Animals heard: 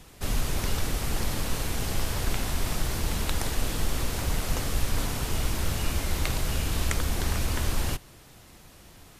American Robin